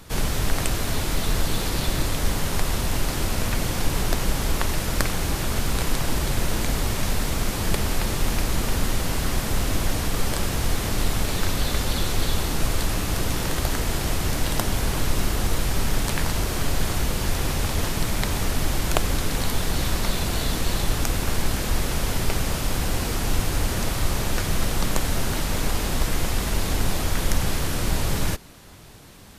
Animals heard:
Ovenbird